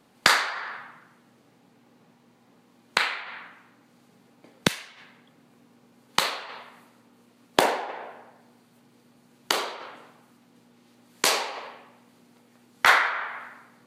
several different tonalities & intensities of claps in the foyer
kind of a small-hall-like reverb
Recorded at a coffee shop in Louisville, CO with an iPhone 5 (as a voice memo), edited in Audacity